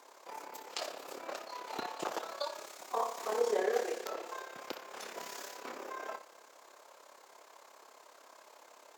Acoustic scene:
elevator